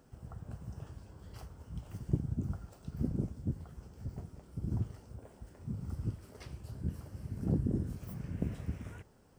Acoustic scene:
residential area